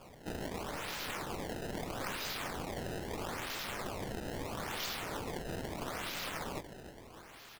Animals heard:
Mountain Chickadee, Yellow-rumped Warbler